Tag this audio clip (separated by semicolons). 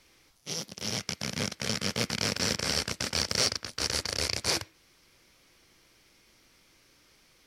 creepy; shoe